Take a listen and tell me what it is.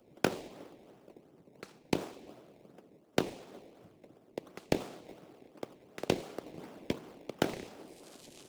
Fireworks Crackle
Audio was recorded on ZOOM H5 with X-Y stereo microphone. The sound contains a lot of explosions of fireworks for the New Year
bang, CZ, Czech, New